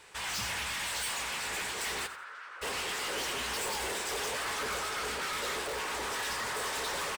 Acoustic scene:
restroom